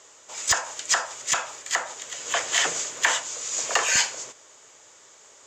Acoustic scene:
kitchen